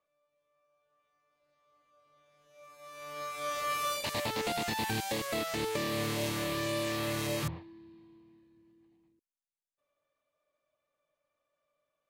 guitar and synth
evil, ponies, chord, glitchy, strange, minor, guitar, tremolo, D, magic, ending, synth